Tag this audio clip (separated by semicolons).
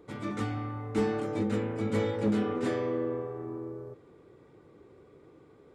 strings; strumming; Guitar